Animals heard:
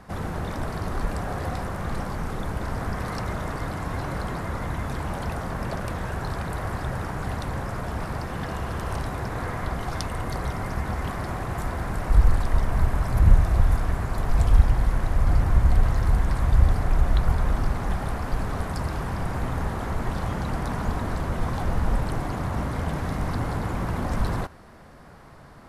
White-breasted Nuthatch